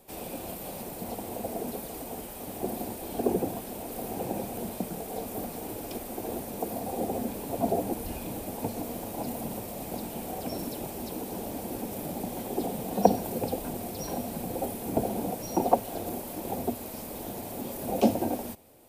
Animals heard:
Cinnamon-chested Bee-eater